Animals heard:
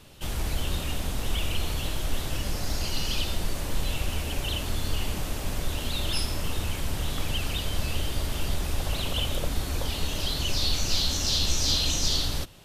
Chestnut-sided Warbler, Eastern Wood pewee, Hairy Woodpecker, Ovenbird, Red-eyed Vireo